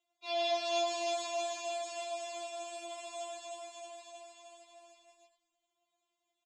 a short synth pad